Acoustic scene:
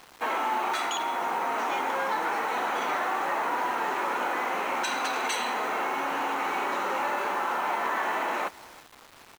cafe